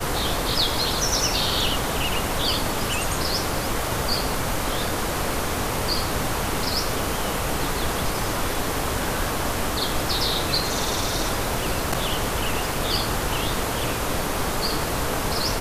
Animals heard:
Dusky Flycatcher, Fox Sparrow, Mountain Chickadee, Western Tanager